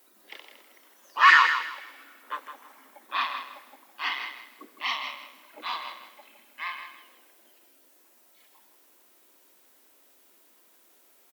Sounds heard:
bird, wild animals, animal